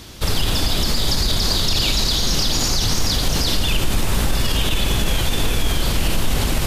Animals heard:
Blue Jay, Ovenbird, Red-eyed Vireo